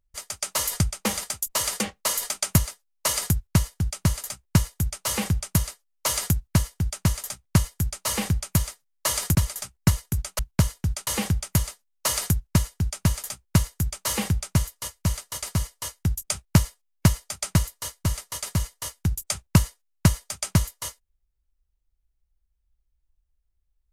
Drums track of Otwo instrumental